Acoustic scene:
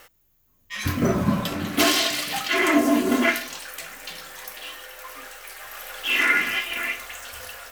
restroom